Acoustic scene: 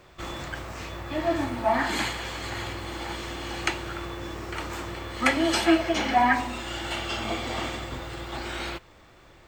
elevator